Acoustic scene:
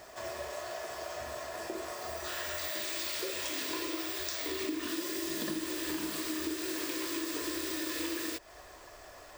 restroom